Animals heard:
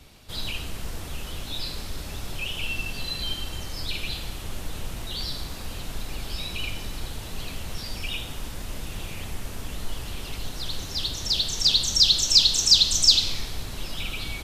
Hermit Thrush, Ovenbird, Red-eyed Vireo